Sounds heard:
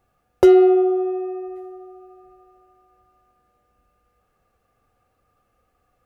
dishes and pots and pans, domestic sounds and home sounds